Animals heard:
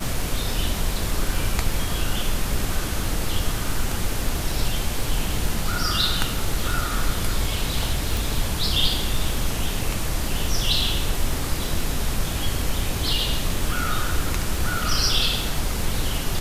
American Crow, Ovenbird, Red-eyed Vireo